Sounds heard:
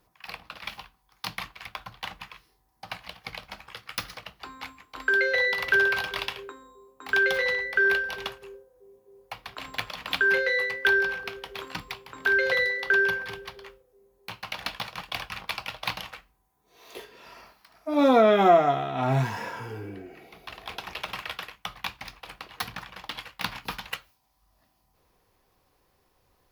keyboard typing, phone ringing